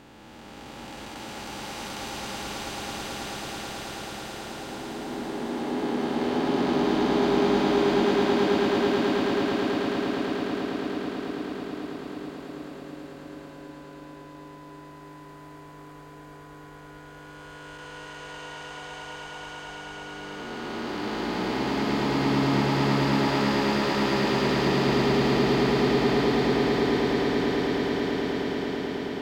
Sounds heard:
coffee machine, phone ringing